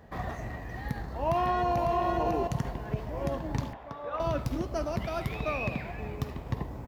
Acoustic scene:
park